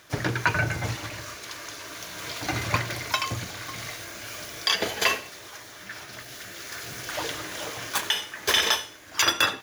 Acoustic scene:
kitchen